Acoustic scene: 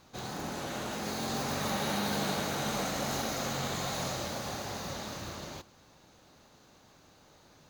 residential area